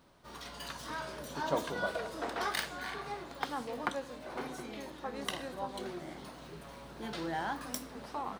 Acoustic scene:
restaurant